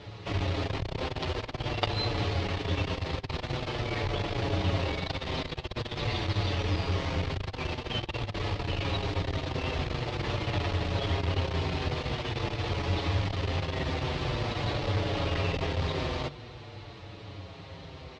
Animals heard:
Black-throated Green Warbler, Ovenbird, Red-eyed Vireo